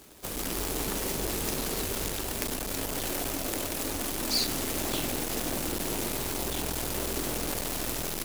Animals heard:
Hawaii Amakihi